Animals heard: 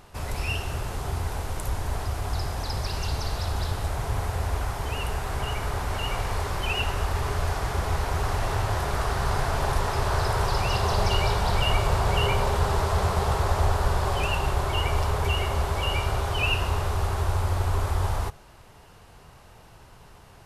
American Robin, Great Crested Flycatcher, Northern Waterthrush